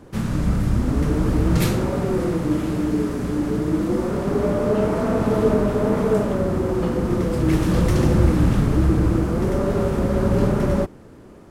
AMB Weather typhoon indoor wind howling windows slapingng 5'07''
Recording with my Zoom H4next.
Typhoon is very common in Taiwan in summer.
H4n, Typhoon